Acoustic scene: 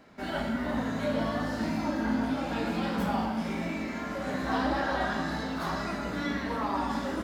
crowded indoor